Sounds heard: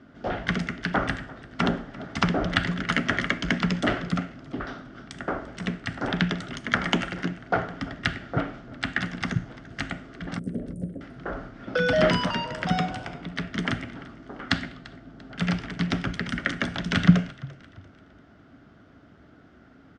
footsteps, keyboard typing, phone ringing